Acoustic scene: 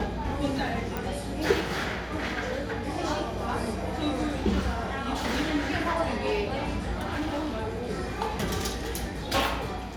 cafe